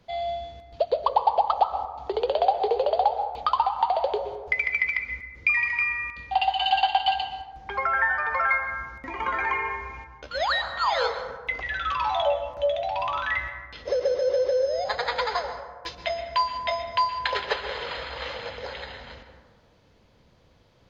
Various sound effects from children's toys edited together. All are on a low quality speaker, but are usually unique. All spoken word sounds as well as specific things like laughs or animal sounds are in different sounds. They range from real sounds like cowbells and car horns to blings and ascending synth sounding noises for a correct answer. (some tags describe one or two sounds in a long list, so listen to all of them if you're looking for something specific)